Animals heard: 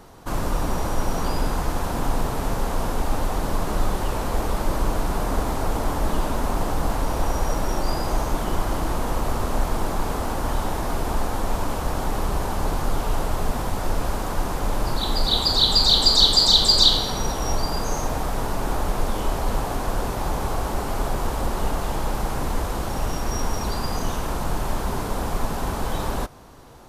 Black-throated Green Warbler, Ovenbird, Red-eyed Vireo